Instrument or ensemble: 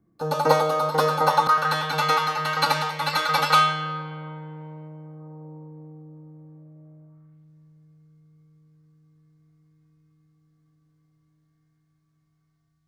dan tranh